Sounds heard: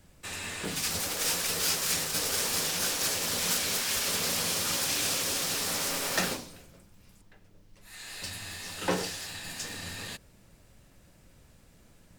bathtub (filling or washing), domestic sounds and home sounds